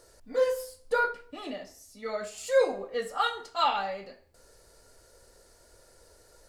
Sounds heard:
female speech and woman speaking, yell, speech, human voice, shout